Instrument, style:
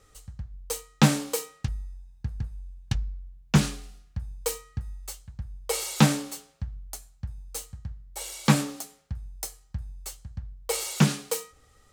drum kit, funk